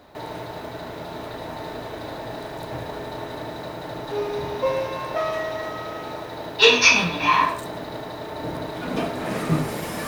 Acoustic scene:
elevator